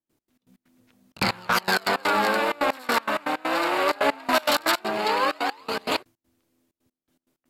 Zipper + fart feel. Gravador na corda da guitarra
The sound of my phone scratching my guitar string while recording.
acoustics, Guitar, Phone, Recorder, Strings